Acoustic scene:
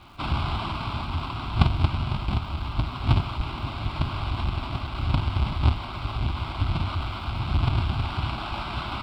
park